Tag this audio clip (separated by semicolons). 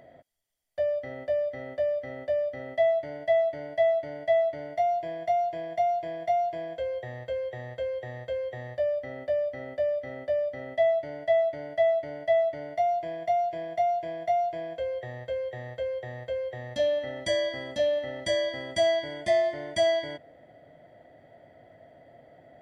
ambiance; Fast; fun; instruments; jam; Keys; Piano; sample; Simple